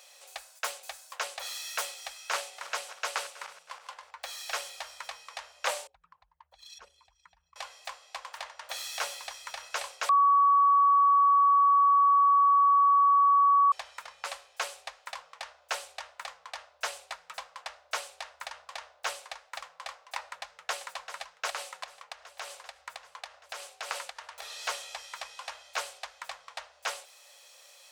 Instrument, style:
drum kit, jazz